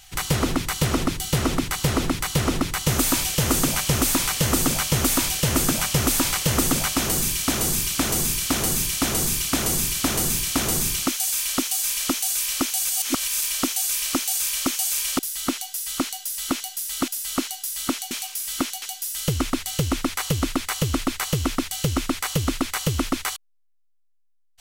Evil Kitchen
Something I made using Caustic 3 for Android.
evil, kitchen, noise, sink, splatter, water